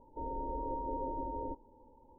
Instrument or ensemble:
violin